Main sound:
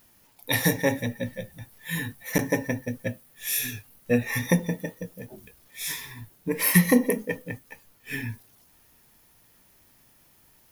laughter